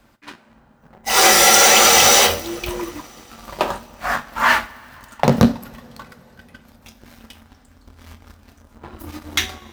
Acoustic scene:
restroom